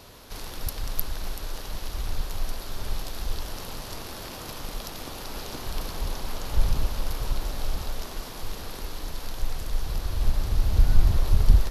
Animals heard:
Erckel's Francolin